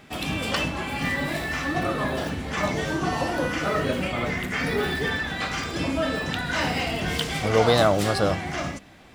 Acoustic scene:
restaurant